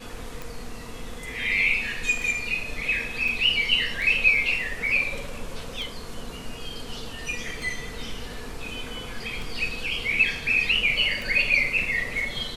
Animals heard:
Hawaii Amakihi, Iiwi, Red-billed Leiothrix